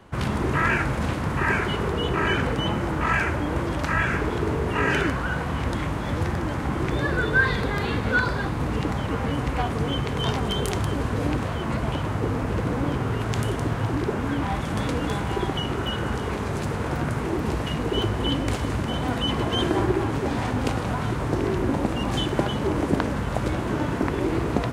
Ambience recording in the Stadtpark in Vienna, Austria. There are a lot of pigeons around, some crows and ducks. People are walking and there is traffic near the park.
Recorded with the Zoom H4n.